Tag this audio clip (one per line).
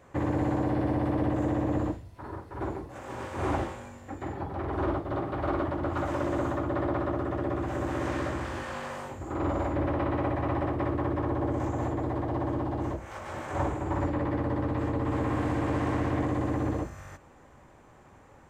concrete
constructing
construction
drill
drilling
house
inside
loud
redecoration
renovation